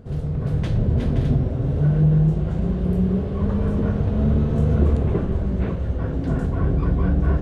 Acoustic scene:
bus